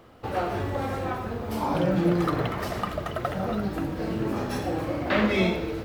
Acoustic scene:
crowded indoor